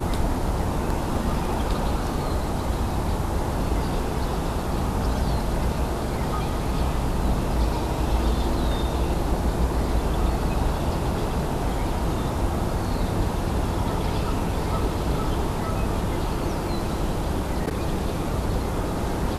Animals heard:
Canada Goose, Red-winged Blackbird